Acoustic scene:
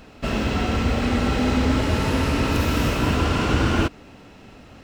subway station